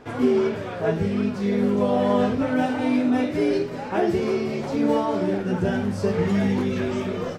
Sct Hans irish song 2012-06-23
The celebration of mid summer continues inside a large tent, where two musicians entertain with some very nice irish folk music.